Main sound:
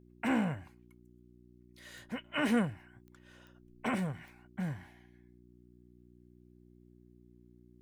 throat clearing